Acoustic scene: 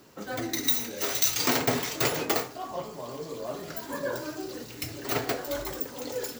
kitchen